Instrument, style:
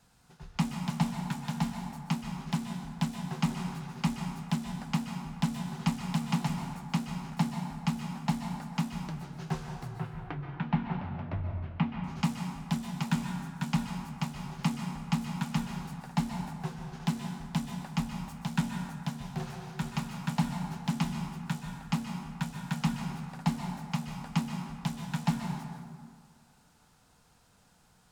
drum kit, neworleans